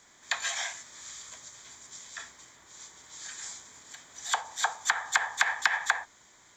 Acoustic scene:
kitchen